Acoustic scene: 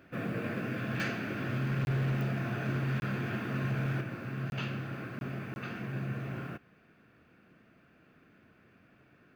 elevator